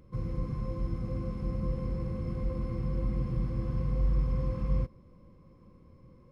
LAYERS 023 - Thin Cloud-96
LAYERS 023 - Thin Cloud is an extensive multisample packages where all the keys of the keyboard were sampled totalling 128 samples. Also normalisation was applied to each sample. I layered the following: a thin created with NI Absynth 5, a high frequency resonance from NI FM8, another self recorded soundscape edited within NI Kontakt and a synth sound from Camel Alchemy. All sounds were self created and convoluted in several ways (separately and mixed down). The result is a cloudy cinematic soundscape from outer space. Very suitable for soundtracks or installations.
space, cinimatic, multisample, soundscape